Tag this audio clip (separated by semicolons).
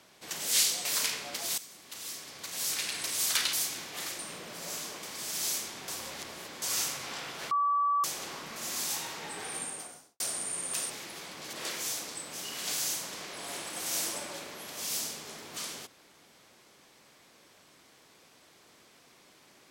balcony; city; early; havana; morning; old; town